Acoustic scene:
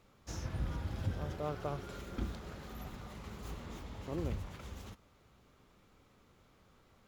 street